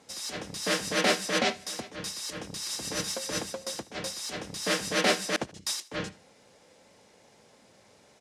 Gated Drums 008 - gate before echo
gated-drums, processed, drums, delay, gate, vst, gated, echo, effect